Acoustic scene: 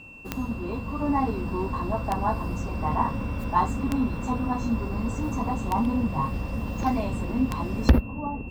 bus